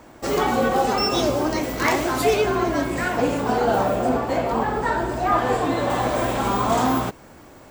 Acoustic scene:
cafe